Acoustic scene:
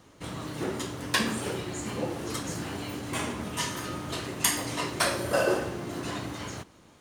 restaurant